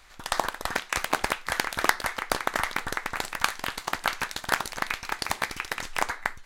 Simply recorded myself from different directions and distance to emulate a small group